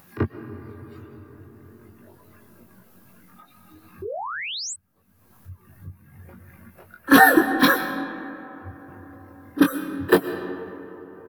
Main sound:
cough